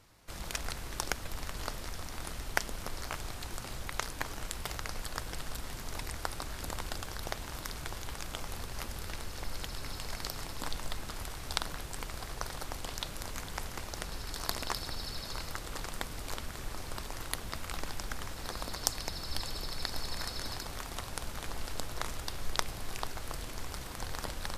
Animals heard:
Dark-eyed Junco